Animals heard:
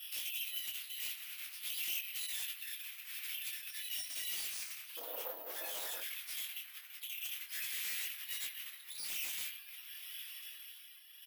Blue Jay, Pileated Woodpecker, Red-eyed Vireo